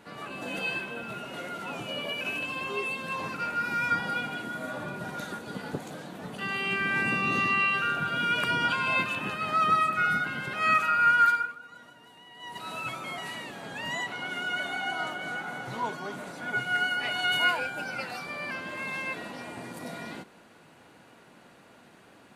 Man in small Chinatown park playing a bowed instrument.